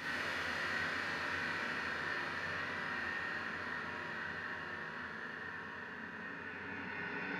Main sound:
cough